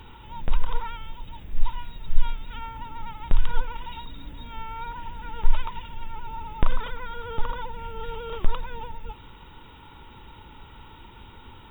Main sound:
mosquito